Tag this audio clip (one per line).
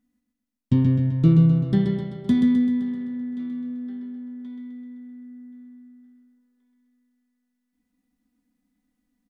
clean-guitar
sad
delay